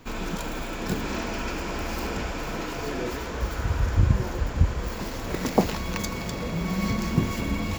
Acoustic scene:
subway station